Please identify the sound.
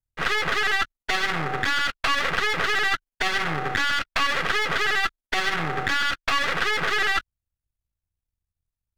Drunk Guitar